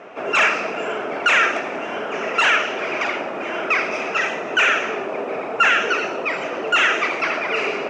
birds in the Hague at dawn 8 - blackbird
Birds singing in a city park of the Hague at dawn. Recorded with a zoom H4n using a Sony ECM-678/9X Shotgun Microphone.
Dawn 09-03-2015
netherlands, city, hague, dawn, field-recording, birds